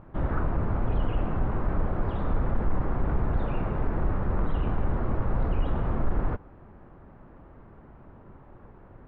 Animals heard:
Red-eyed Vireo